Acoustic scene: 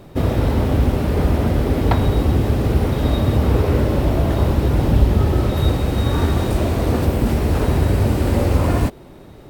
subway station